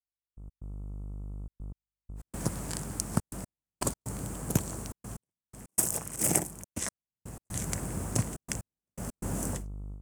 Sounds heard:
walk and footsteps